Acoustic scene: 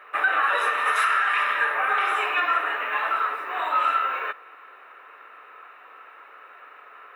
cafe